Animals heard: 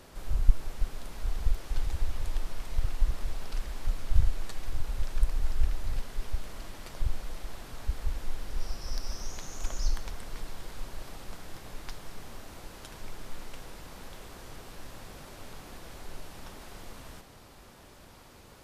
Northern Parula